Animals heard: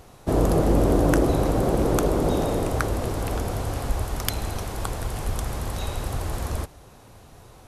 American Robin